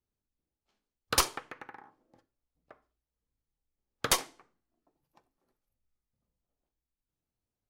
A forceful smack of a foosball against the piece of wood at the back of the goal.